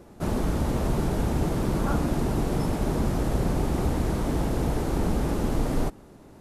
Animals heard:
Canada Goose